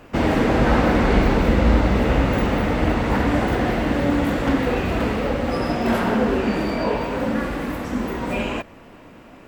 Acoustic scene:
subway station